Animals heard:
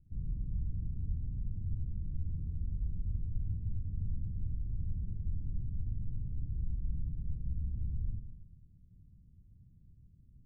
Orange-crowned Warbler, Red-breasted Nuthatch